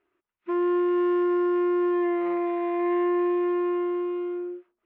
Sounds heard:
wind instrument and woodwind instrument, musical instrument, music